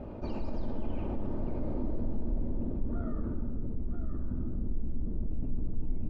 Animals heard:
American Crow, American Robin, Chestnut-sided Warbler, Pine Warbler